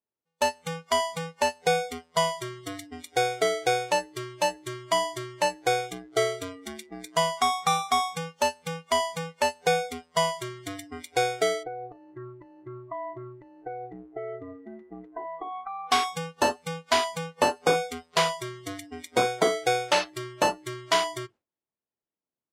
Let Me See Ya Bounce (8-Bit music)
"Let Me See Ya Bounce" is an 8-Bit-style music piece that brings back the retro game vibes. Purely synth-crafted.
It is taken from my sample pack "107 Free Retro Game Sounds".
8bit, audio, game, music, retro